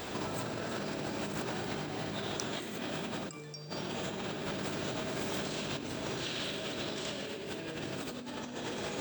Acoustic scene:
subway station